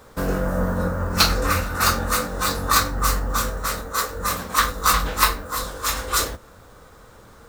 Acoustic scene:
restroom